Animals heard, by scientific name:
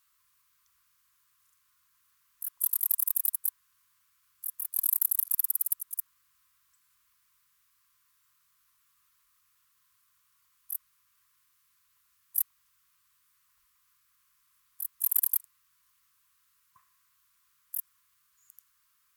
Pholidoptera griseoaptera